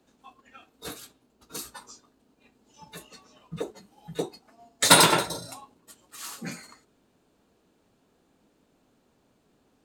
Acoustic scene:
kitchen